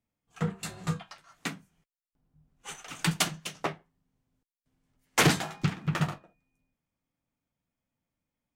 plastic small tools drop
Some small plastic tools being dropped on a wood floor.
Recorded with a Blue Yeti mic, using Audacity.